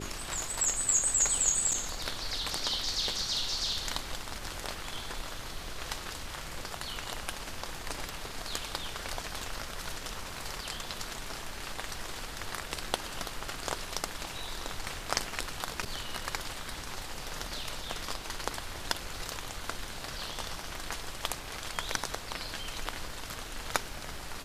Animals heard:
Black-and-white Warbler, Blue-headed Vireo, Ovenbird